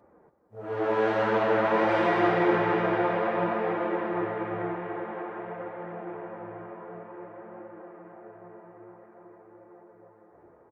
epic brass